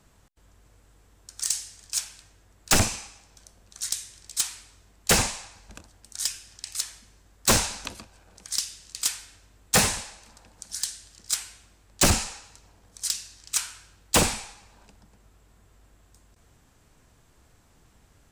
Cock and Fire
A gun sound that I made by Putting my microphone in a cereal box, putting paper into the box, and firing into the paper.
Box, Cock, Pistol